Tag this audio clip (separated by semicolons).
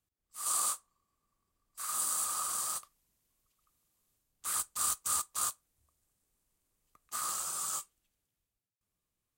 aerosol; burst; short; spray